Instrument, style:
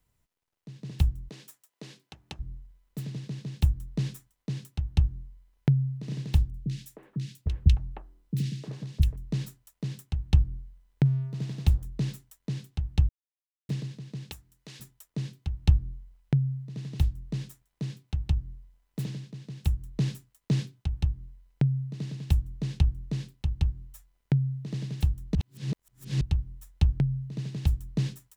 drum kit, rock